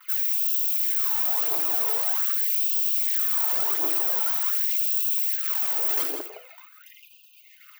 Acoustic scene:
restroom